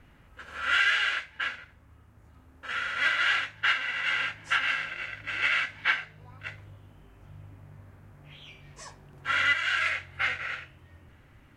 Papuan Hornbill 3
The harsh call of the Papuan Hornbill. Recorded at Le Jardin D'Oiseaux Tropicale in Provence.